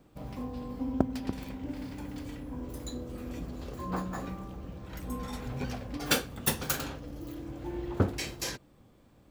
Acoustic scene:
restaurant